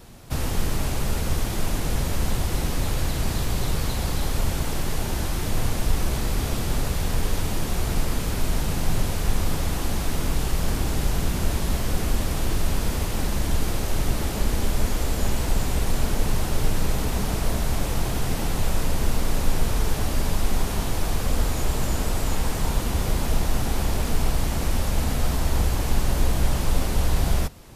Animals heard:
Blackburnian Warbler, Ovenbird